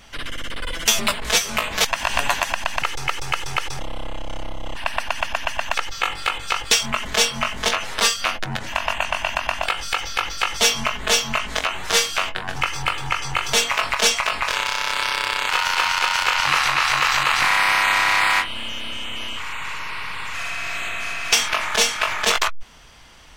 One in a small series of weird glitch beats. Created with sounds I made sequenced and manipulated with Gleetchlab. Each one gets more and more glitchy.
bass, beat, click, drum, electronic, glitch, snare, sound-design, weird